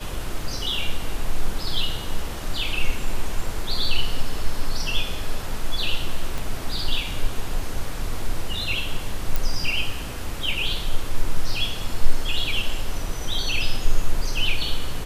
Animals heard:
Black-throated Green Warbler, Blackburnian Warbler, Pine Warbler, Red-eyed Vireo